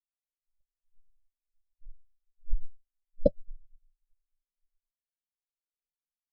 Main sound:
mosquito